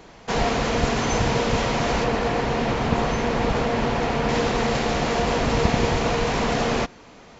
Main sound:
fan